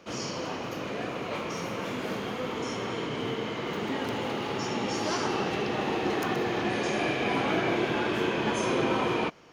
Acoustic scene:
subway station